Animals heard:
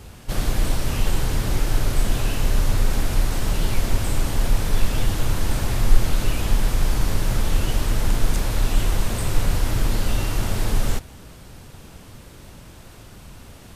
Red-eyed Vireo